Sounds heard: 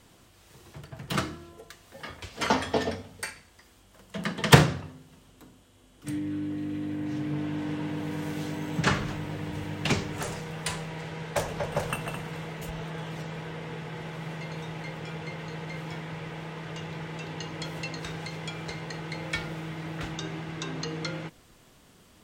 footsteps, microwave, phone ringing, window open close